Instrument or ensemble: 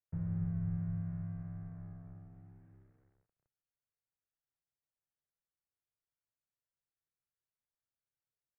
timpani